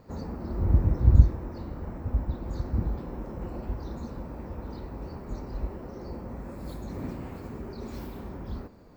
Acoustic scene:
residential area